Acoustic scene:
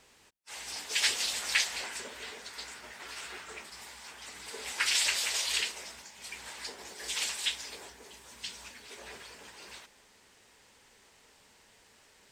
restroom